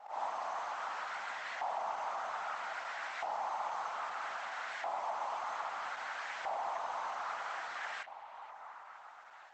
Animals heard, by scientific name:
Isophya modestior